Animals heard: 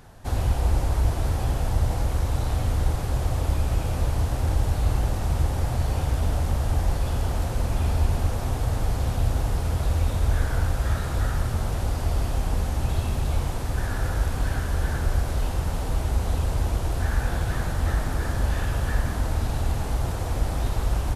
American Crow